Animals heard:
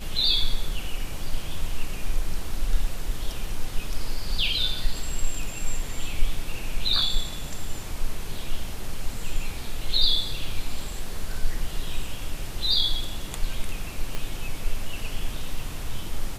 American Robin, Blue-headed Vireo, Cedar Waxwing, Hooded Merganser, Ovenbird, Pine Warbler, Red-eyed Vireo, Red-winged Blackbird